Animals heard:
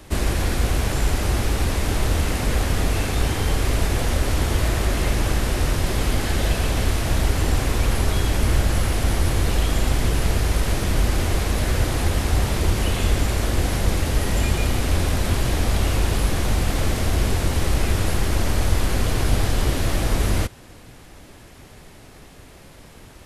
Wood Thrush, unidentified bird